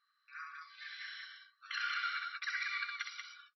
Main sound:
cough